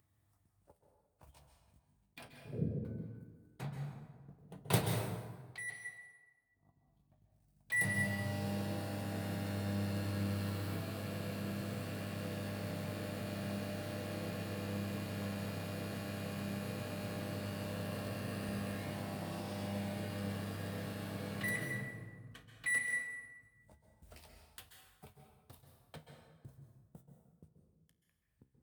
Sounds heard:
footsteps, microwave